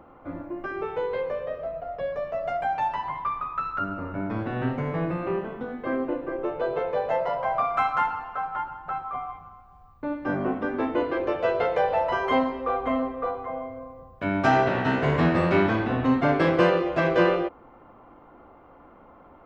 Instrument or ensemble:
solo piano